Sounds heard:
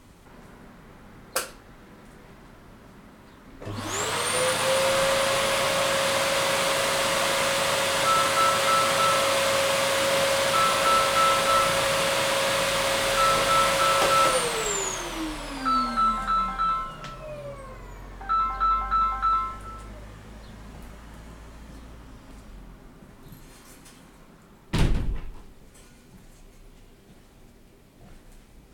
light switch, phone ringing, vacuum cleaner, window open close